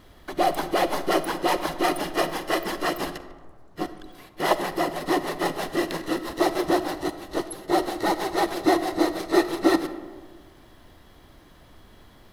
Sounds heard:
sawing, tools